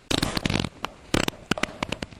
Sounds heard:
fart